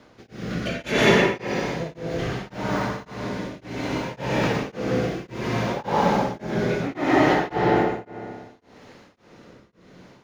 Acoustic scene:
cafe